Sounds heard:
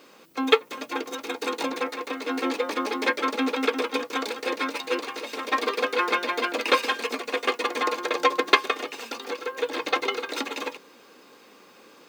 bowed string instrument, musical instrument, music